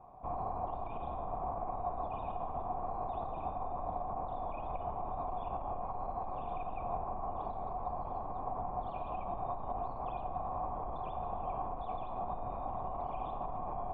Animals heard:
Black-capped Chickadee, Blackburnian Warbler, Chestnut-sided Warbler, Red-eyed Vireo